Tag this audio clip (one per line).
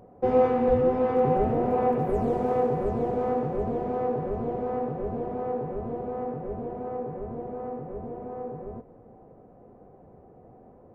delay
drone
fx
soundeffect